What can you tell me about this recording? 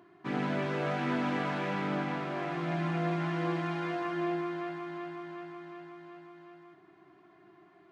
Ambient Chords 5
synth, space, texture, chords, ambient, synthesizer, pad